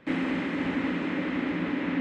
convoluted bare bone loop 60 bpm 259
This is loop 135 in a series of 135 loops that belong together. They all have a deep dubspace feel in 1 bar 4/4 at 60 bpm and belong to the "Convoloops pack 02 - bare bone dubspace 60 bpm" sample pack. They all have the same name: "convoluted bare bone loop 60 bpm"
with three numbers as suffix. The first of the three numbers indicates
a group of samples with a similar sound and feel. The most rhythmic
ones are these with 1 till 4 as last number in the suffix and these
with 5 till 8 are more effects. Finally number 9 as the last number in
the suffix is the start of the delay and/or reverb
tail of the previous loop. The second number separates variations in
pitch of the initial loop before any processing is applied. Of these
variations number 5 is more granular & experimental. All loops were
created using the microtonik VSTi.
I took the bare bones preset and convoluted it with some variations of
itself. After this process I added some more convolution with another
60-bpm, dub, deep, dubspace, space